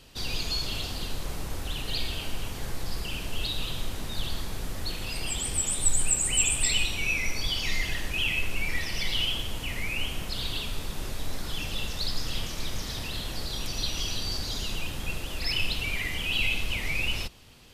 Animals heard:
Black-and-white Warbler, Black-throated Green Warbler, Ovenbird, Red-eyed Vireo, Rose-breasted Grosbeak